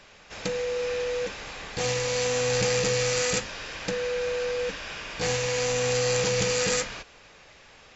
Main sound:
slide rail